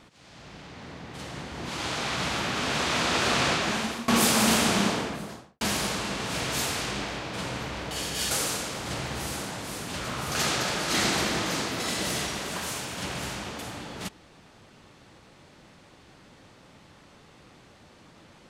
steel factory009
Unprocessed stereo recording in a steel factory.
industrial, noise